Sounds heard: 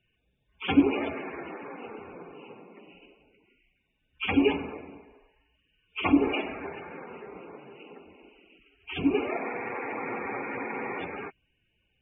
mechanisms